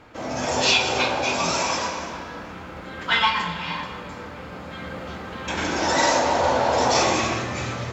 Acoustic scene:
elevator